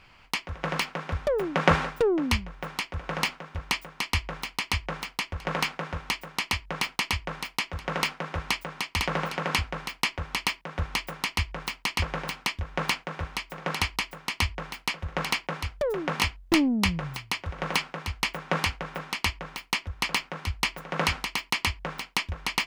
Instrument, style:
drum kit, neworleans